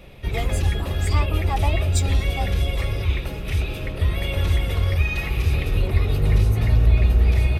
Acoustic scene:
car